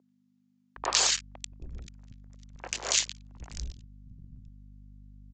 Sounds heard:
tearing